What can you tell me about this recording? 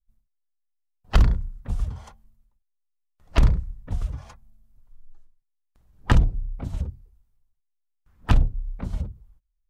This ambient sound effect was recorded with high quality sound equipment and comes from a sound library called BMW 114i E87 which is pack of 47 high quality audio files with a total length of 125 minutes. In this library you'll find various engine sounds recorded onboard and from exterior perspectives, along with foley and other sound effects.